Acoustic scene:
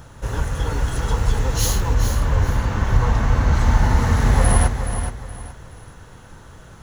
car